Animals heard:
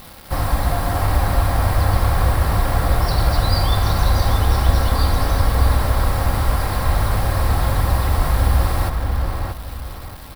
American Goldfinch